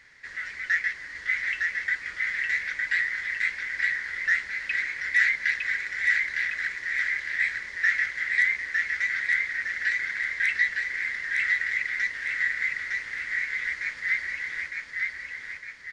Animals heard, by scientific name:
Boana bischoffi, Sphaenorhynchus surdus